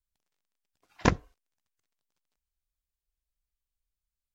Sound effect of a book closing